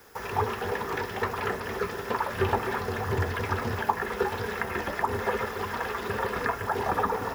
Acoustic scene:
kitchen